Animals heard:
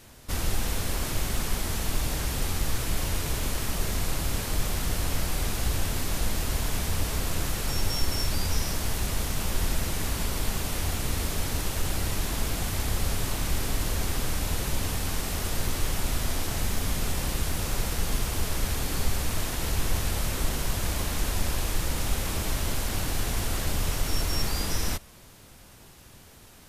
Black-throated Green Warbler